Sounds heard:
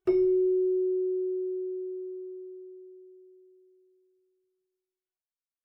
keyboard (musical), musical instrument, music